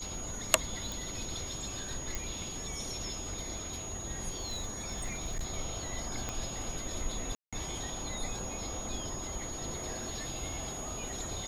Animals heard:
unidentified bird